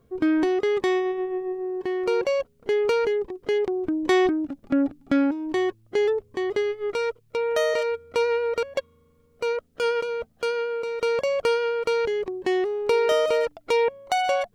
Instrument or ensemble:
acoustic guitar